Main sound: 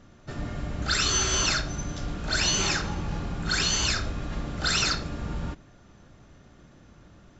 slide rail